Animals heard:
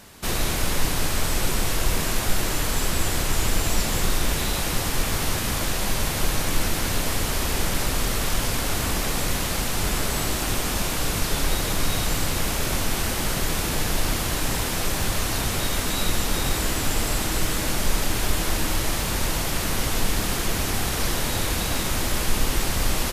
Golden-crowned Kinglet, Mountain Chickadee